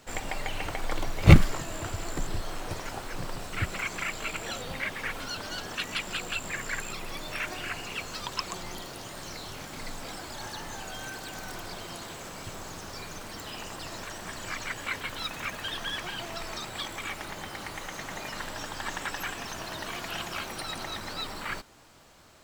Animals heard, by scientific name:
Gryllotalpa africana